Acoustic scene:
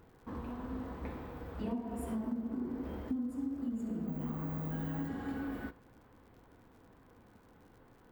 subway station